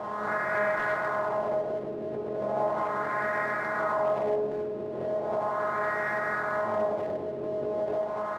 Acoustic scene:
elevator